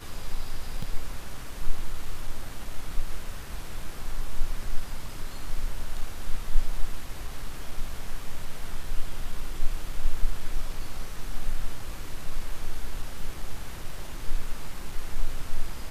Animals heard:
Black-throated Green Warbler, Dark-eyed Junco